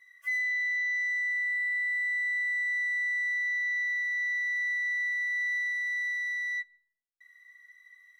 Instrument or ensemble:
flute